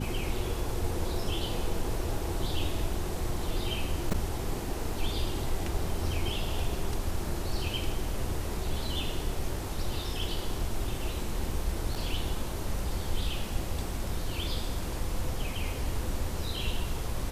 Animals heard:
Red-eyed Vireo